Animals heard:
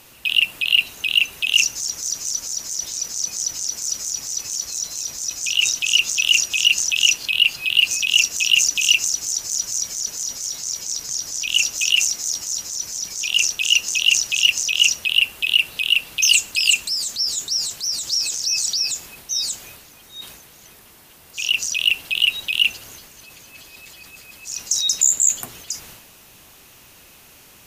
Pale Prinia, Pygmy Batis, Red-fronted Prinia, Yellow-breasted Apalis